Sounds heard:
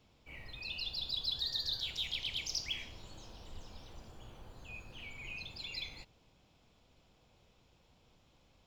breathing, respiratory sounds